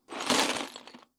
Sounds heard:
tools